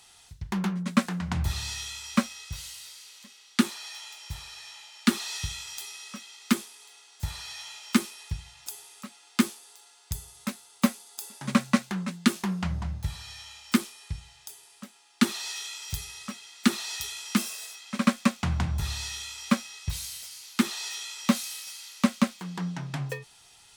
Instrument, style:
drum kit, pop